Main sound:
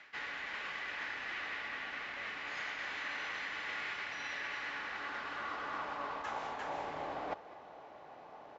fan